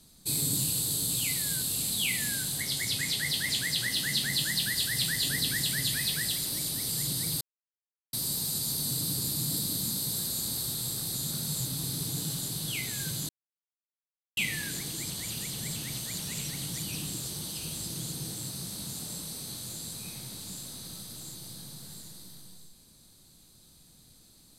Recording made about 7AM on a warm summer morning in late July. Recording made with my Zoom H4N using my home-made parabolic microphone. Notice the ebb and flow of the insects, almost mesmerizing.